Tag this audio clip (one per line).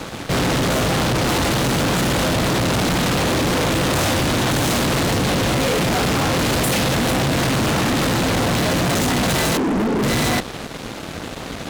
Interior
MRT
Busman
Announcements
Taiwan
AT825
DR680